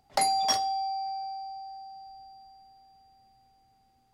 Door Bell 01
bell, doors